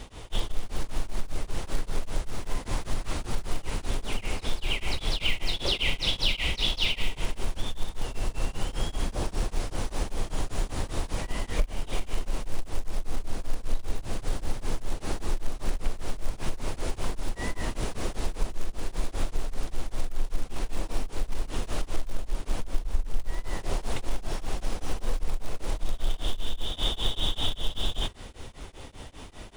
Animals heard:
Eastern Wood pewee, Mourning Warbler, Ovenbird, Pine Warbler, Unknown